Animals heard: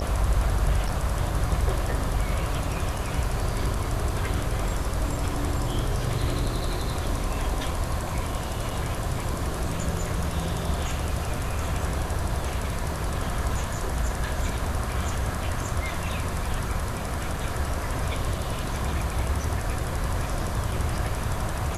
Song Sparrow